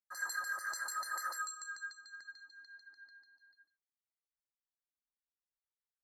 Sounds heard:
telephone, alarm